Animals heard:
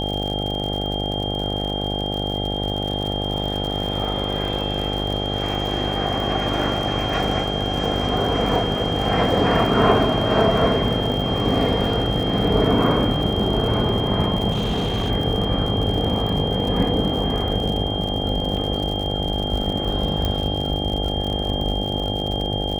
Red-winged Blackbird, Wood Duck